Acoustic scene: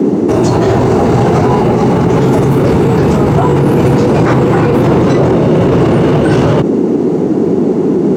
subway